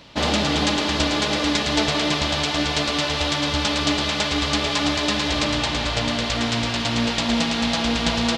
hope u like it did it on ableton live its mint and played the tune on keyboard :D